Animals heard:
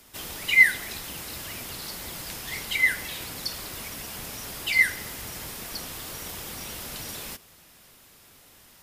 African Black-headed Oriole